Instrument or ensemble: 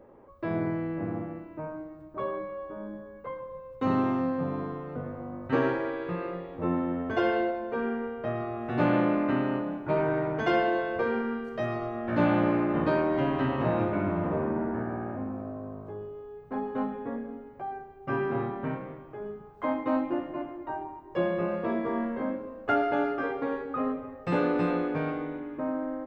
solo piano